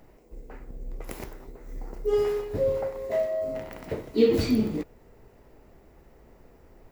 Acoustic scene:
elevator